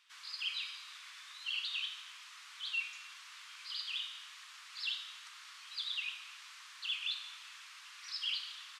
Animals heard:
Eastern Wood pewee, Red-eyed Vireo